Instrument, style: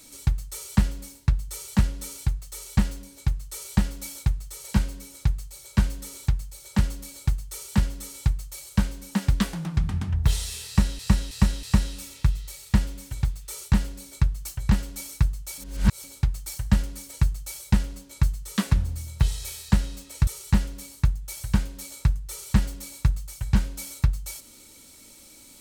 drum kit, dance